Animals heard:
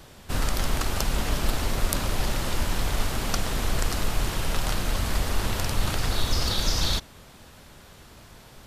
Ovenbird